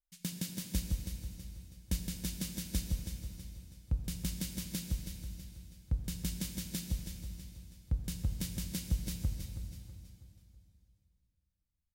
Blues beat 808 drum sound tempo 120
Here's a basic blues using an 808 drum sound with effects add.